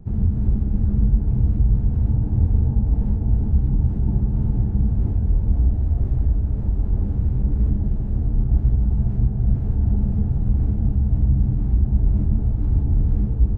A low rumble sound i designed.
huge, machines, rumble, technica, unearthly